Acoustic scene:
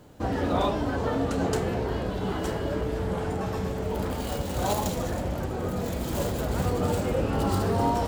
crowded indoor